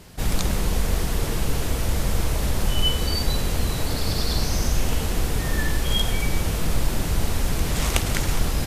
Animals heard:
Black-throated Blue Warbler, Hermit Thrush